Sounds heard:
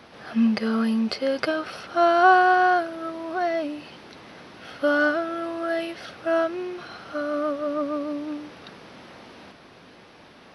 female singing, singing, human voice